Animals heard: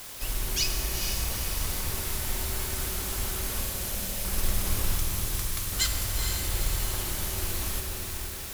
Hawaii Amakihi